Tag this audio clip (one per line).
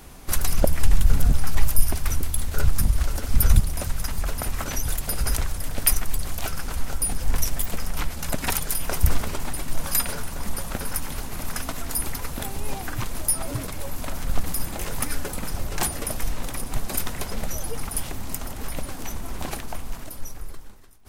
horse
wheels
carriage
gravel